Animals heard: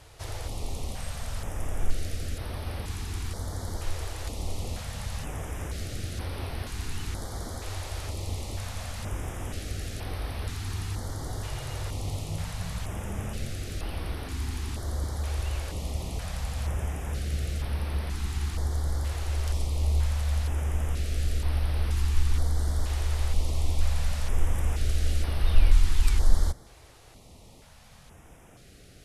American Robin, unidentified bird